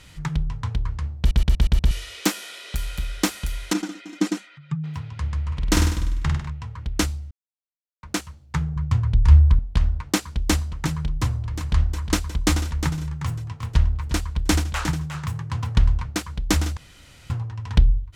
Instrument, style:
drum kit, rock